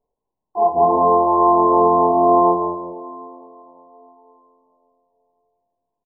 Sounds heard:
brass instrument, musical instrument, music